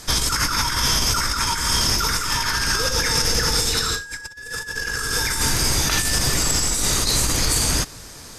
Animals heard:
Amazonian Motmot, Cinereous Tinamou, Little Tinamou, Thrush-like Wren